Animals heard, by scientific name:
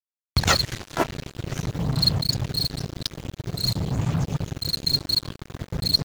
Gryllus campestris